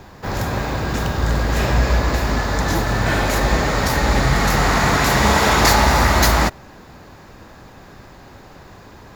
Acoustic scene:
street